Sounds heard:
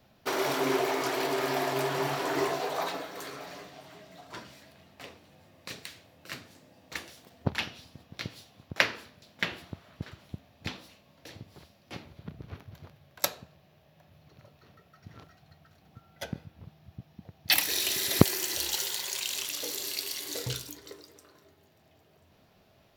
footsteps, light switch, running water, toilet flushing